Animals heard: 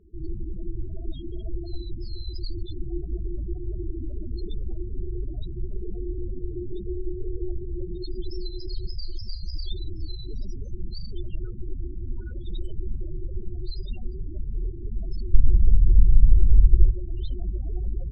Black-throated Blue Warbler, Black-throated Green Warbler, Ovenbird, Red-eyed Vireo